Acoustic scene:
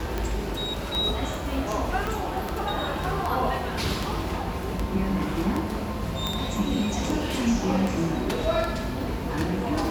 subway station